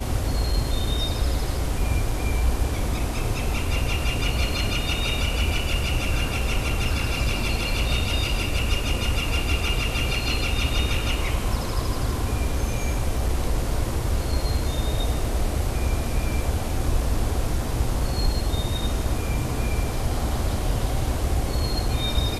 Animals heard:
Black-capped Chickadee, Northern Flicker, Tufted Titmouse